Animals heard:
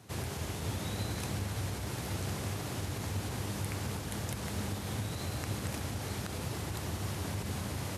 Eastern Wood-Pewee